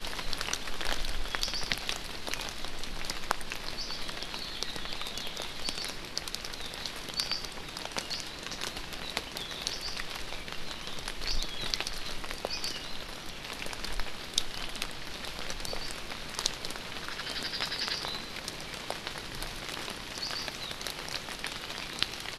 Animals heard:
Hawaii Akepa, Omao